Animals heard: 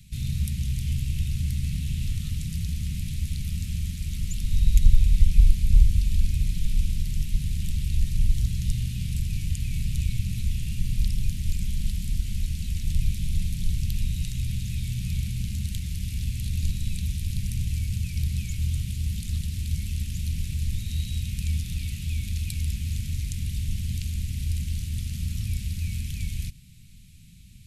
Canada Goose, Red-winged Blackbird, Tufted Titmouse